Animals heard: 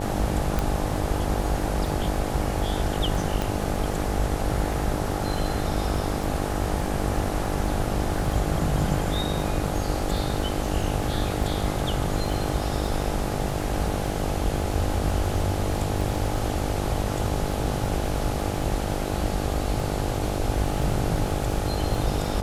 Eastern Towhee, Song Sparrow